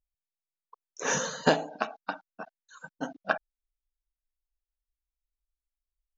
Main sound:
laughter